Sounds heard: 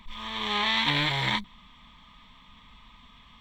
wood